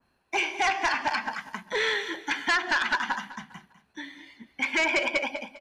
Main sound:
laughter